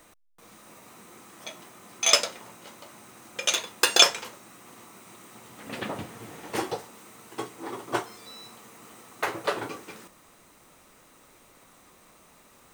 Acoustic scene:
kitchen